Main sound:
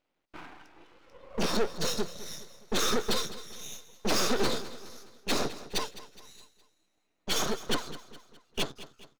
cough